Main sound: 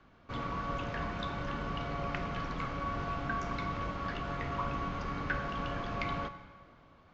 pump